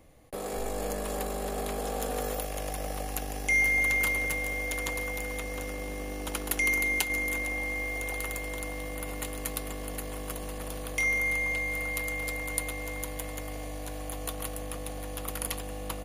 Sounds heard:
keyboard typing, microwave, phone ringing